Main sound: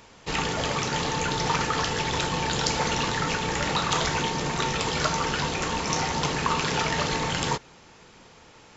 pump